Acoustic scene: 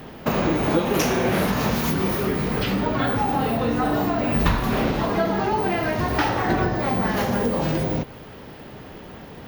cafe